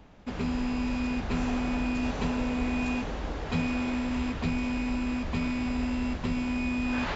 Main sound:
slide rail